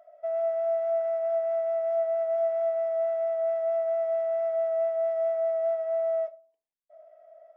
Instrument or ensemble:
ocarina